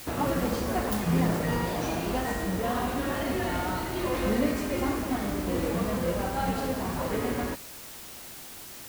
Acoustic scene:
cafe